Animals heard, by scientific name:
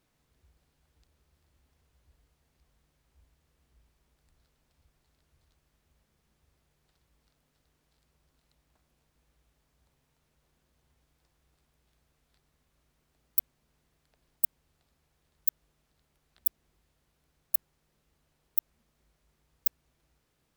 Leptophyes laticauda